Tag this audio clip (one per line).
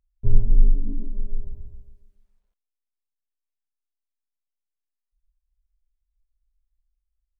Sound
Space
Sci-Fi
Game-Creation
Door
Spaceship
Ambient
SciFi
Outer-Space
Effect